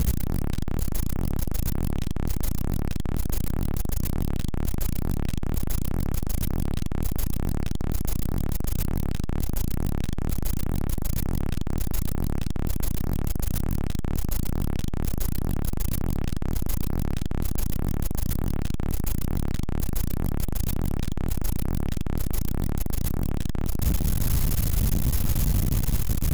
Dru Drumming 3 (original)
Very Clean sounding pattern I created here!
B, Jazz, Pop, R